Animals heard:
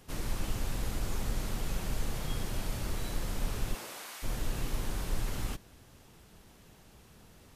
Black-and-white Warbler, Hermit Thrush, Red-eyed Vireo